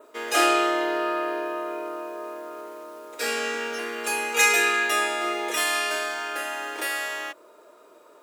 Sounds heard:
harp, musical instrument, music